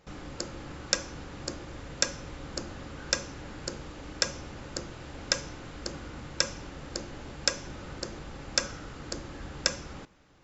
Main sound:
valve